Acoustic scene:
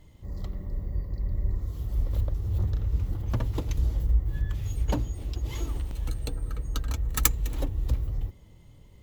car